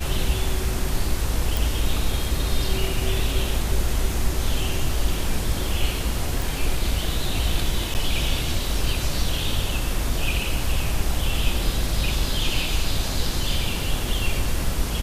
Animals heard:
Ovenbird, Red-eyed Vireo, Veery